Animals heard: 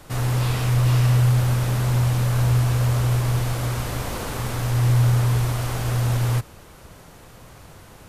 Steller's Jay